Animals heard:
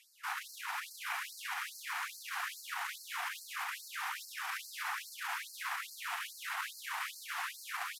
Black-throated Green Warbler, Blackburnian Warbler, Hermit Thrush